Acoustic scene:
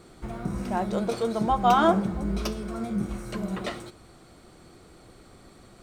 restaurant